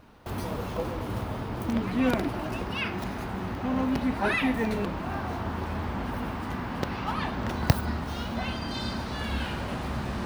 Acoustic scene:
park